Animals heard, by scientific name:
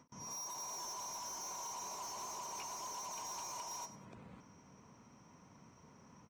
Psaltoda plaga